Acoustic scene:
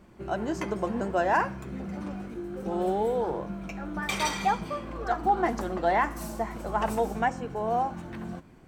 restaurant